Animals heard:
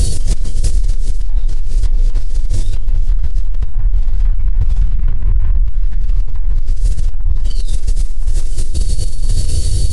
Hawaii Amakihi, House Finch